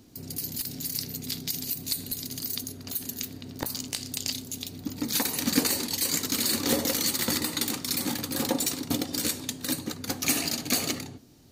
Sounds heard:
cutlery dishes, keychain